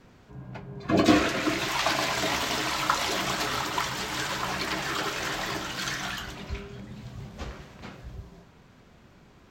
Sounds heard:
toilet flushing